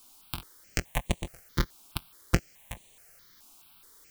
tuby bass horn glitchy electronic f e g f 120bpm-04 in crispy
tuby bass horn electronic f e g f 120bpm glitchy
120bpm, tuby, electronic, bass, glitchy, horn, loop